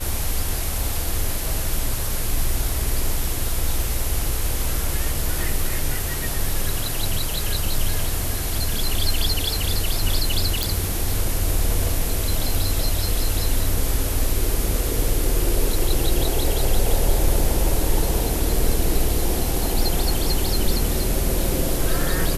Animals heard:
Erckel's Francolin, Hawaii Amakihi